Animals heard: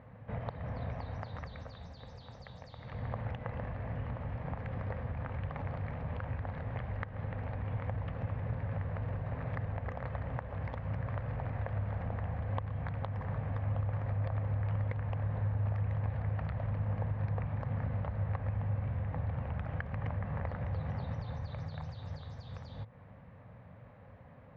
Ovenbird